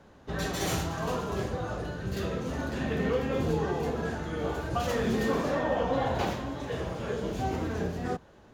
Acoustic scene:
restaurant